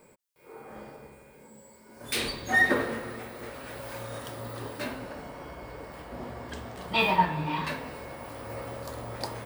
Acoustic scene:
elevator